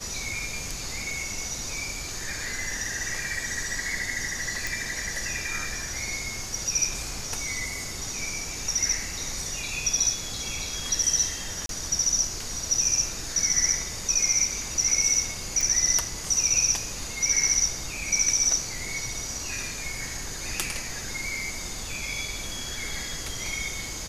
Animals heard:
Amazonian Barred-Woodcreeper, Amazonian Grosbeak, Cinnamon-throated Woodcreeper, White-necked Thrush